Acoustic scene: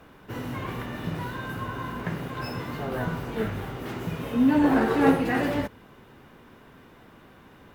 cafe